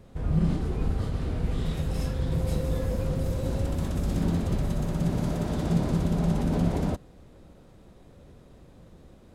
interior train metro subway underground between two stations overground another train passes
above-ground, field-recording, interior, light-rail, metro, overground, subway, train, travel, travelling, underground